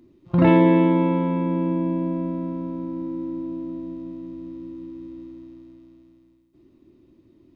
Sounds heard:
electric guitar, strum, guitar, plucked string instrument, musical instrument, music